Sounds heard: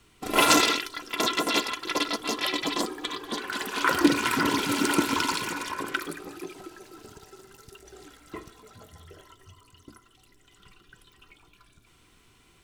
toilet flush, gurgling, domestic sounds and home sounds, water